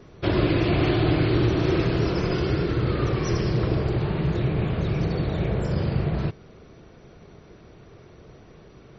Helicopter flying over hospital grounds
This is a binaural recording of a helicopter flying overhead. The recording was made in the parking lot of a local hospital.